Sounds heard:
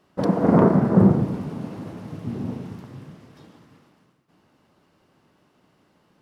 thunder, rain, water, thunderstorm